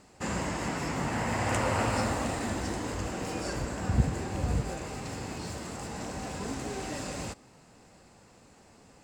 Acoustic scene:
street